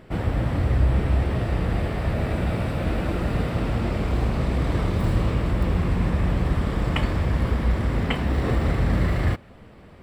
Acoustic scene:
residential area